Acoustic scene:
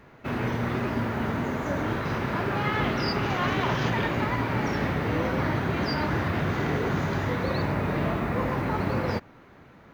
residential area